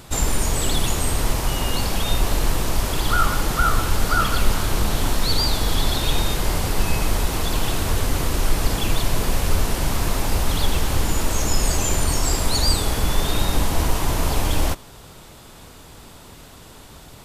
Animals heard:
American Crow, Blackburnian Warbler, Brown Creeper, Eastern Wood pewee, Hermit Thrush, Red-eyed Vireo